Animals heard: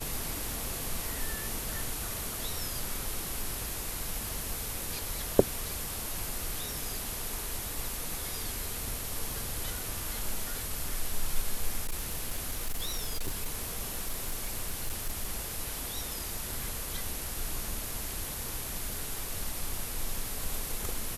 Erckel's Francolin, Hawaii Amakihi